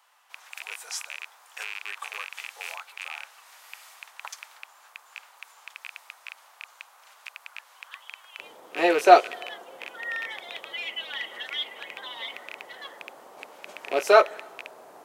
field smoking-2
smoking in front of my apt with rode stereo condenser
late, night, smoking, street